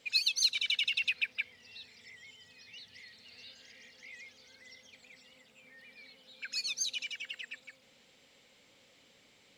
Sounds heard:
bird vocalization and bird call and bird song, bird, wild animals, animal